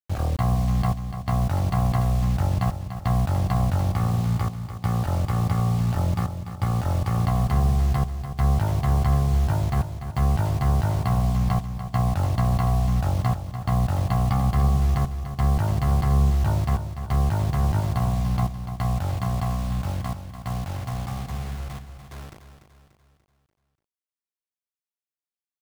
Bassesland 05 Picked Bass
Vigorous picked bass sound. Preset #4 from Bassesland VSTi Software .Notes starting from C5 produce harmonics.
Bassesland is a virtual bass software that covers a wide range of sounds, from an electric bass guitar or an acoustic double bass, to the vintage bass synthesizers.
Features
- Rotary switch selector to change between the following basses:
01 Electro Acoustic Bass
02 Fretless Electric Bass
03 Jazz Electric Bass
04 Fingered Bass and Harmonics
05 Picked Bass and Harmonics
06 Muted Bass and Harmonics
07 Slapped Electric Bass
08 Bass Slides (Glissandos)
09 Fuzz Bass Overdrive
10 Minimoog Sub-Bass
11 Moog Prodigy Bass
12 Moog System 55 Modular Synth
13 Moog Taurus Pedal Preset
14 Moog Taurus Bass Pedal Preset
15 Roland JX-3P Juicy Funk
16 Roland JX-8P Synth Bass
17 Roland Juno-106 Fat Bass
18 Clavia Nord Lead Acid Bass
19 Oberheim OB-Xa Buzz Bass
20 ARP 2600 Bass (ARP Instruments, Inc)
21 OSCar Bass (Oxford Synthesiser Company)
22 Kawai K3 Resonance Bass